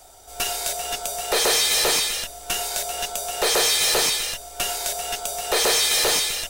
Yea A Roland 505 ......
Good Intro Beats or Pitch Them Down.... Whatever....
circuit-bent, drums, glitch, hip, hop, musik